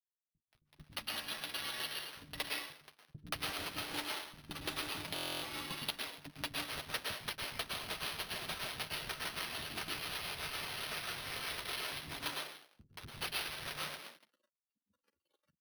Stretching, clacking, and otherwise playing with a big plastic slinky.
Recorded with a Canon GL-2 internal microphone.
clack, request, slinky, stack, toy, toys, unprocessed